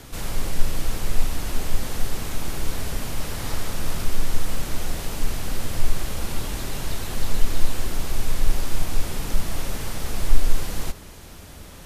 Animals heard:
Ovenbird